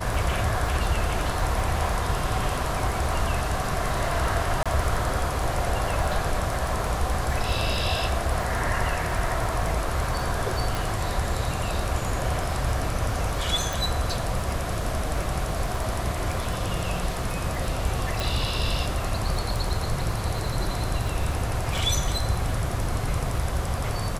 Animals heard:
Baltimore Oriole, Common Grackle, Red-winged Blackbird, Song Sparrow